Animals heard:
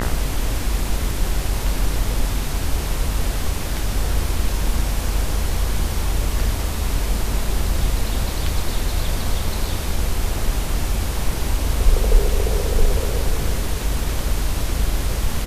Ovenbird